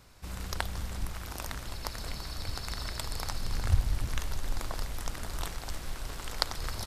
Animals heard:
Dark-eyed Junco